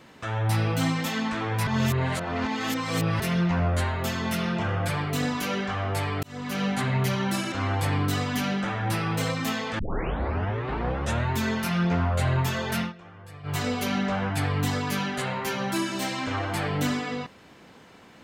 Music Loop 110bpm